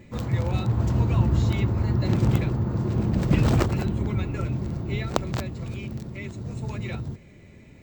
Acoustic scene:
car